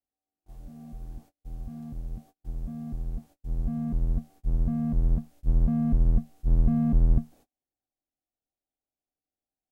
From series of scifi sounds. Arturia Microbrute analog synth through Roland SP-404SX.